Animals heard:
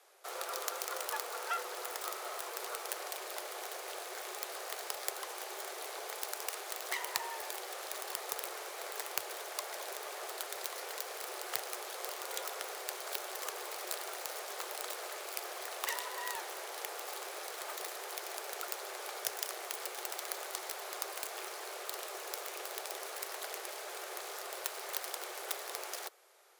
Canada Goose, Wood Duck